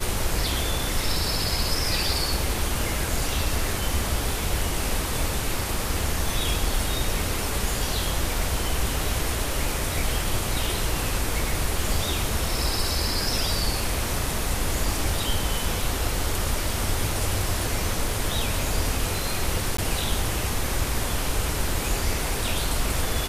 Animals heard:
Cassin's Vireo, Orange-crowned Warbler